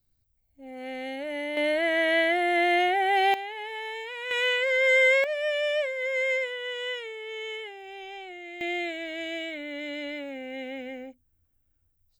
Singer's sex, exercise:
female, scales